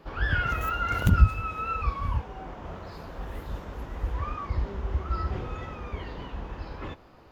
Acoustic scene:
residential area